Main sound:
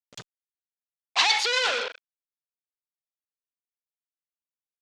sneeze